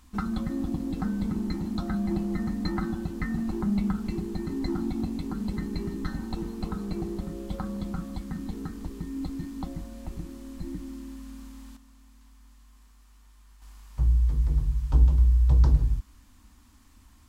A little "opus" to honor 'Doctors without limitations'. Played on kalimba, baryton drum and own design of string instrument.
Doctors, limitations, without